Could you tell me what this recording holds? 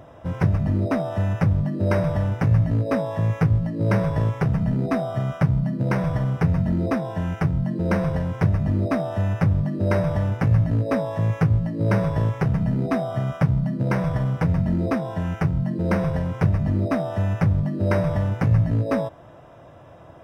8 bit game loop 005 simple mix 1 long 120 bpm
free, mario, synth, bpm, loop, gamemusic, gameloop, nintendo, electronic, 8-bit, sega, beat, 8, drum, 8-bits, game, bass, electro, music, 8bit, loops, 120, gameboy, bit